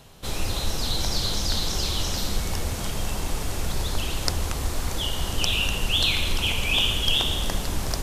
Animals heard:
Ovenbird, Red-eyed Vireo, Scarlet Tanager